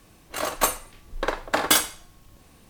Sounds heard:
cutlery and silverware, domestic sounds and home sounds